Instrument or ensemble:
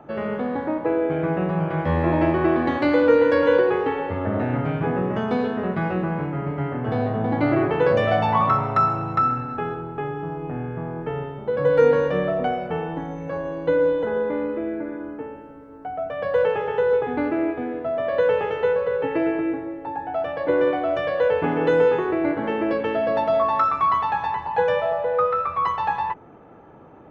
solo piano